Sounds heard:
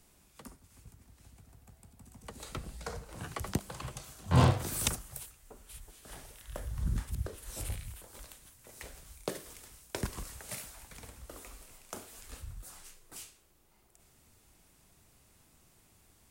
footsteps, keyboard typing